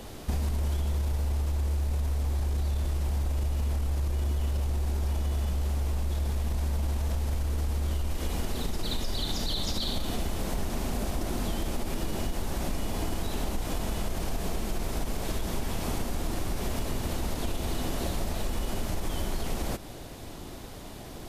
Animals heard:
Blue-headed Vireo, Ovenbird, Red-breasted Nuthatch